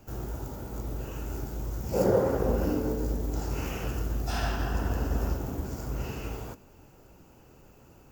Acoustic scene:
elevator